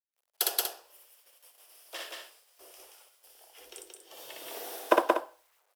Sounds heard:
footsteps, light switch, wardrobe drawer open close